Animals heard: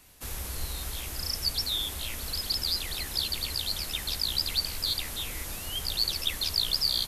Eurasian Skylark